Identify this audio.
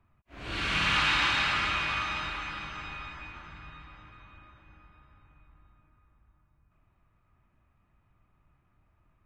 Horror Cinema 6 2014
I suppose one could call this an impact sound. It's not too abrupt, but given the right atmosphere I'm sure it can be used as one.
Created with an EMX-1, Prism, Absynth 5, and processed through Alchemy.
Spooky, Atmosphere, Ambient, Impact, Creepy, Cinematic, Tense, Horror, Sound-Design, Film